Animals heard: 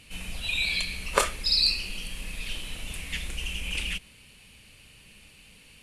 Hawaii Akepa, Iiwi, Warbling White-eye